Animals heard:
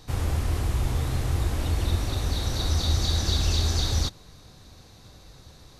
Ovenbird, Red-eyed Vireo